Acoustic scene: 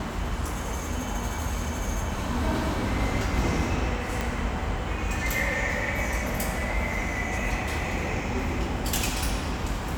subway station